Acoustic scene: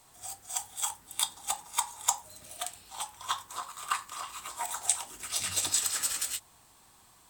restroom